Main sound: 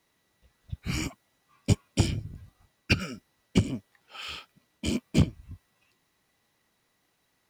throat clearing